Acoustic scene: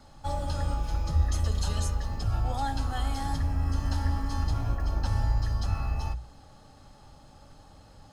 car